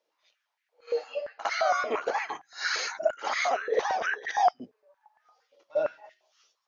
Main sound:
cough